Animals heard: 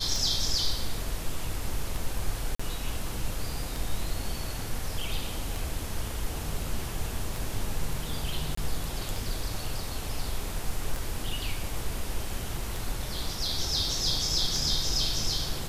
Eastern Wood pewee, Ovenbird, Red-eyed Vireo